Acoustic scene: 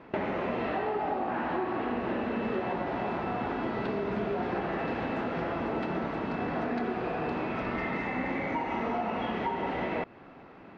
subway station